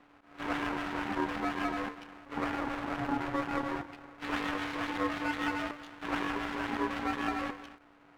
Dãy Nốt
Create from buffalodread's "brighthrsk-music-chunk". 2020.06.06 12.35
Audacity:
Effect→Change Pitch...
- 1. Semitones (half-steps): 0.0
- 2. Semitones (half-steps): -3.0
- 3. Semitones (half-steps): 3.0
- 4. Semitones (half-steps): 1.0
Effect→Amplify...
- New Peak Amplitude (dB): 0.0
Use short Effect→Fade In for begin and Effect→Fade Out for end.